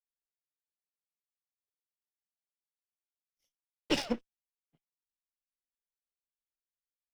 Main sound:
cough